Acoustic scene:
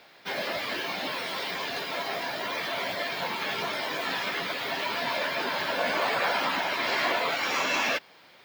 park